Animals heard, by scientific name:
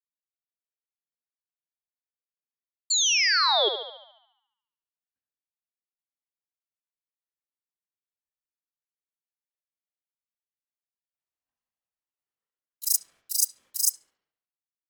Pholidoptera macedonica